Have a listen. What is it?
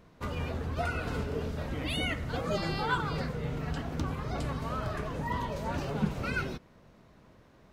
Kids Playing In Park in Springtime
recorded in Toronto Canada